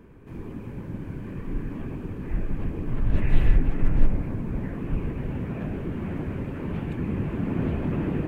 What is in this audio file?
Wind howling on a windy eastern cost night. Yes, it contains lots of classic whistles and howls!